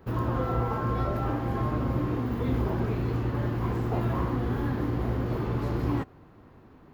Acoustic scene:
subway station